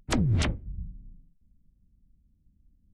Sci-Fi effect for gun or other effect.
The Effect is created in Adobe Audition 2019 CC.
The source sound was a bomb explosion, which can be found in free access on the Internet without any rights.
Added effects distortion and Sci-Fi style.